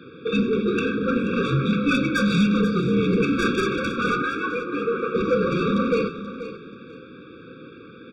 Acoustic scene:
cafe